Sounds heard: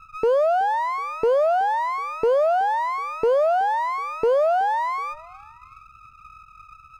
alarm